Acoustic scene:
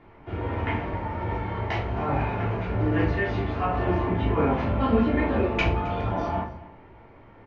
elevator